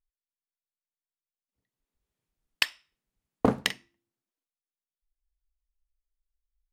tapping with beer 1
Tapping with two beers.
Panska, Czech, PanskaCZ